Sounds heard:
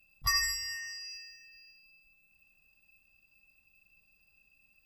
bell